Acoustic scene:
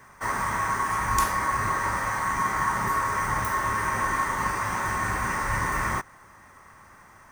restroom